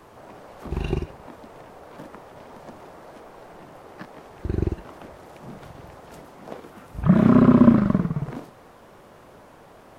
Bison bellowing - Yellowstone National Park
bison browsing on grasses as well as bellowing.